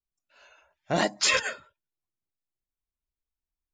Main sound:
sneeze